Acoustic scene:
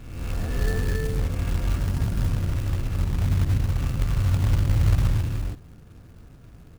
car